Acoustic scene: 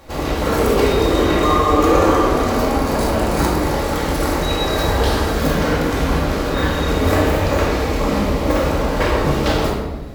subway station